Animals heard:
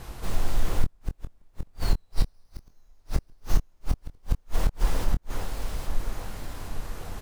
Black-throated Blue Warbler